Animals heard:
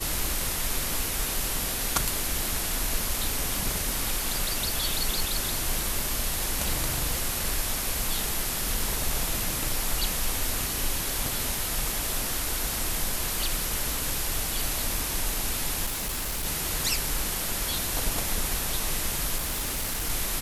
Hawaii Amakihi, House Finch